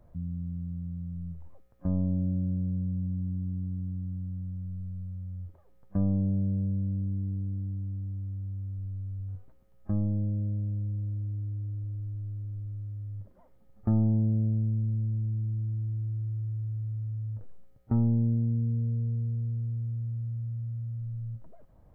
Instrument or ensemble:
electric guitar